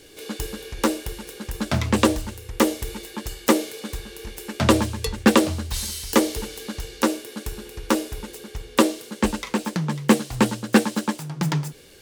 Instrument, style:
drum kit, rock